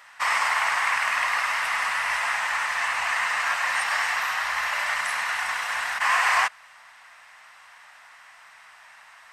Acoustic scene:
street